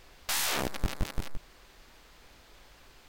This was generated with the SFXR program. Here for project developing pleasure.